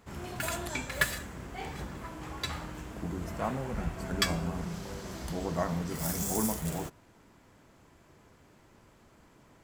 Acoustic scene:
restaurant